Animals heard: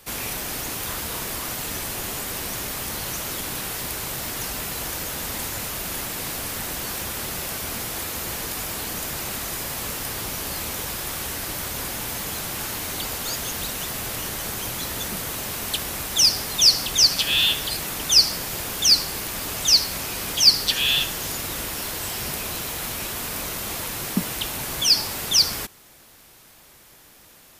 Rattling Cisticola